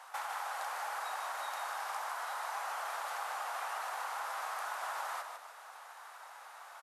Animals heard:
Song Sparrow